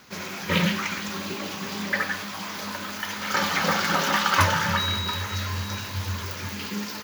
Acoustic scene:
restroom